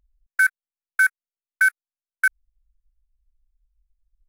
Recreating the sound of the on-screen cursor from the movie The Matrix.
Note: The sound quality of this sound will be much better when listening to the downloaded file than in the preview mode on the site.
Enjoy it. If it does not bother you, share links to your work where this sound was used.